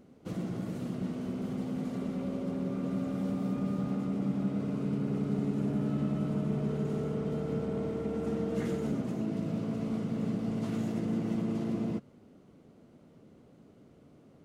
Bus starting driving stopping
The sound from inside a bus, starting, driving along and then stopping to let off passangers